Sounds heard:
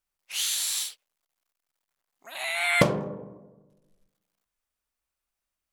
meow, hiss, cat, domestic animals and pets, animal